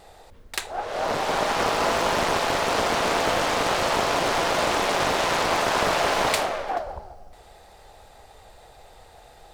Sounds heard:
domestic sounds and home sounds